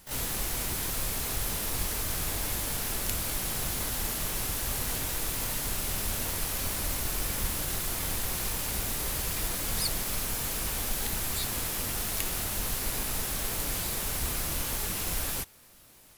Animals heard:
Hawaii Amakihi